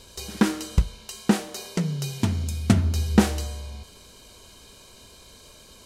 Sommerfrost Drums HQ 130 BPM 5
drums, jazz, kick, ride, rock, snare